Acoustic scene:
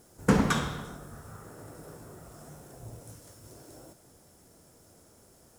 elevator